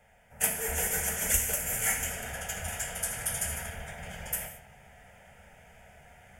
1970 VW Bug Engine Cranking 2
Using a Zoom H2n to record the sound of my 1970 VW Beetle as I started it. It hadn't been started in a couple of months and needed extra cranking.
Bug, Beetle, motor, starter, starting, engine, old, car, VW